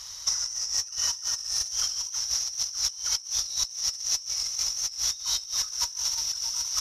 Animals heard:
Black-faced Antthrush, Bluish-fronted Jacamar, Piratic Flycatcher, Thrush-like Wren